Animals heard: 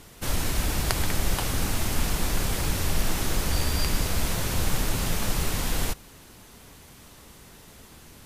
Black-throated Green Warbler